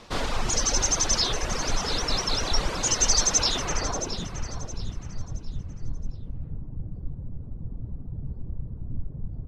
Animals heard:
Dusky Flycatcher, Green-tailed Towhee, MacGillivray's Warbler, Mountain Chickadee, Mountain Quail, Red-breasted Nuthatch